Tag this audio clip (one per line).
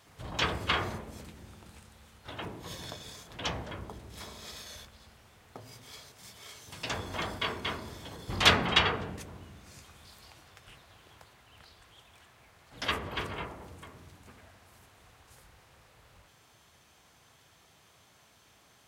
brick
fx
metal
sound
strange